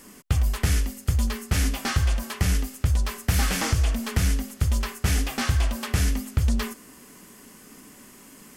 killdacop drums 136 21
Segmented group of loops from a self programmed drums.Processed and mixed with some effects.From the song Kill the cop
rock, drum